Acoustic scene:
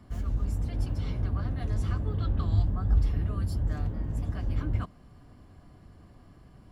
car